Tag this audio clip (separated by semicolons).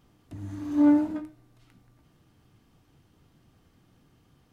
chair; household; interior; scrape; sit; stand; stool